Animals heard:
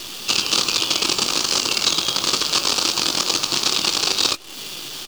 Red-eyed Vireo, Scarlet Tanager, Wood Thrush